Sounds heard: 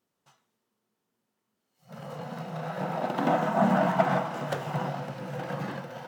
wood